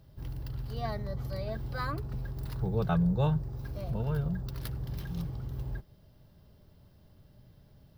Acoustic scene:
car